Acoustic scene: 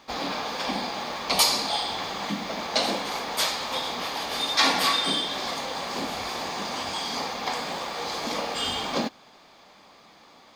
cafe